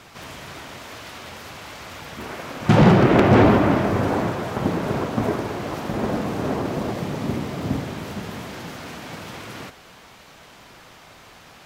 rain with thunders
nature, rain, thunder, weather